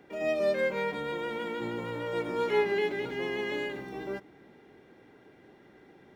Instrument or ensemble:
accompanied violin